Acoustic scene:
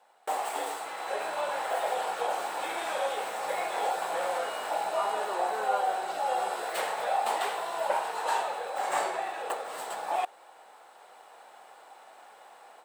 restaurant